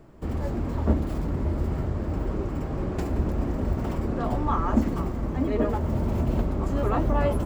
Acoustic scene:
bus